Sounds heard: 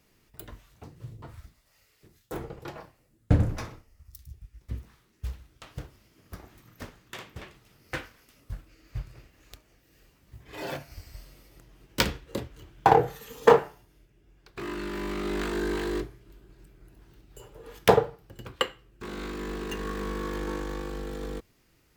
coffee machine, cutlery dishes, door open close, footsteps